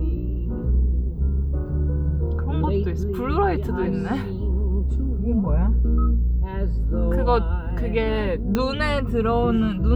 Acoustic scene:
car